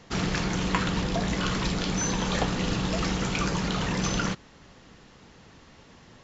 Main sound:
pump